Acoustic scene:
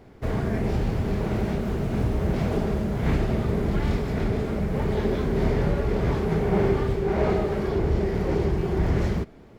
subway